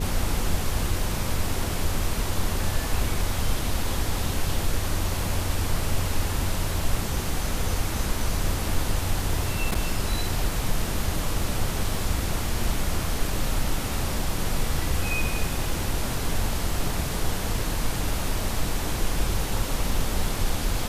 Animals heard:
Black-and-white Warbler, Hermit Thrush